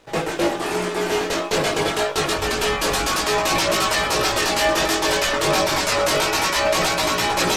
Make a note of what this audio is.
A near-six-minute Durga Pujo dhaak beats performance from the Indian festival, with various tempo and rhythms. Recorded in Kolkata in October 2021 during Dashami, using a Zoom F1 field recorder and shotgun mic. The pitch is a tad loud in patches, so listen to the full audio to select sections that sound best. Troupe of 'dhaakis' (the drum players) are from Baraasat, West Bengal, India.